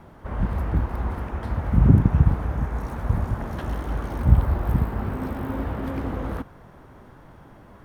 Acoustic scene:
residential area